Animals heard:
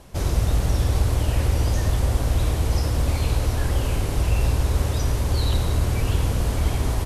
Gray Catbird